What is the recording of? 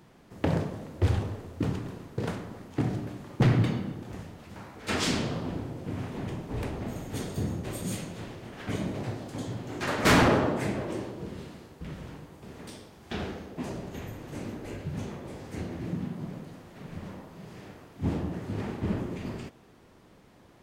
foot steps ste
a passenger goes upstairs and downstairs.
downstair, foot, steps, upstair